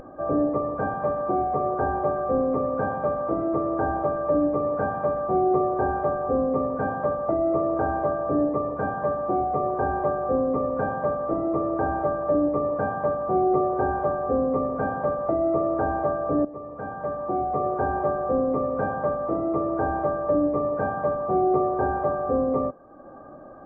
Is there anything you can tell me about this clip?
Piano loops 102 octave long loop 120 bpm
120, 120bpm, bpm, free, loop, music, Piano, pianomusic, reverb, samples, simple, simplesamples